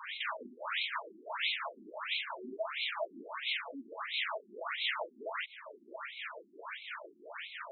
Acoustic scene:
park